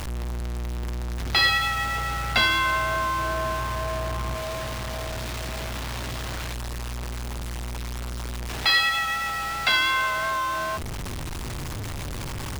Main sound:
doorbell